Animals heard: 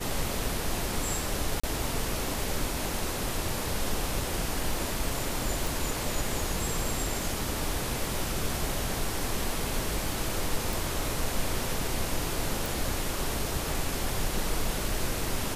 Golden-crowned Kinglet